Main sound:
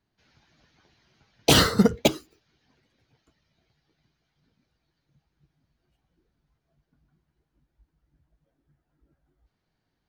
cough